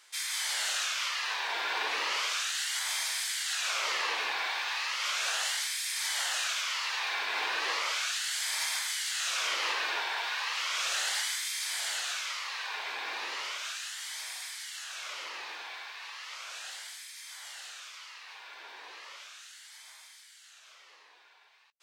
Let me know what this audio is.
Street sweeper filtered mod.2
Street sweeper sound processed
source:
abstract, dark, digital, effect, electronic, freaky, future, fx, glitch, harsh, lo-fi, loud, moody, noise, sci-fi, sfx, sound, sound-design, sounddesign, sound-effect, soundeffect, strange, weird, white-noise